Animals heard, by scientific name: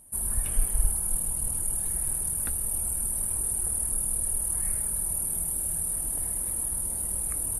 Okanagana occidentalis